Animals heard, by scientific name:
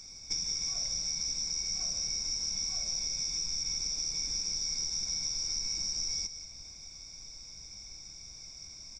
Physalaemus cuvieri